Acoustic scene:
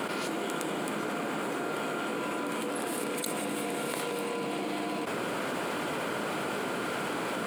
subway